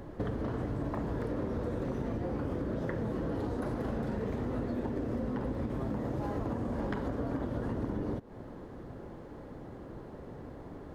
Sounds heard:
crowd, human group actions